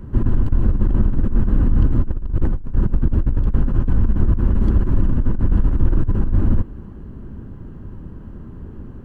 UFO encounter, Fake or real
A UFO encounter. The trick is though, you have to decide if it is true or false.
screech, human